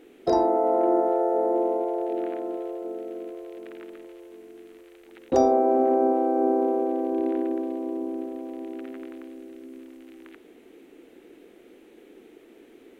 Simple Lofi Vinyl E-Piano Loop 95 BPM
melody, pack